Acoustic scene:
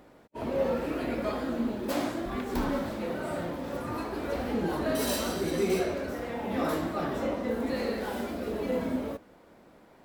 crowded indoor